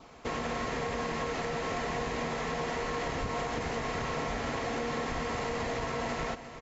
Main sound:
fan